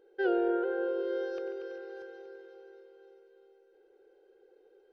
ae guitarBend
5th, bend, fith, guitar, ptich-bend